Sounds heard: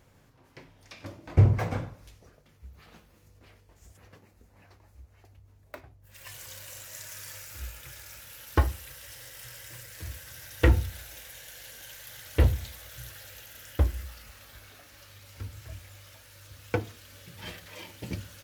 door open close, footsteps, running water, wardrobe drawer open close